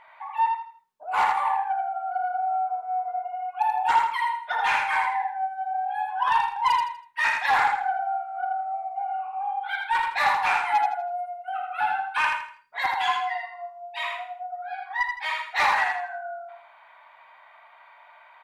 Our dogs were left at home alone and there was some noise outside. (cut out from a whole day recording)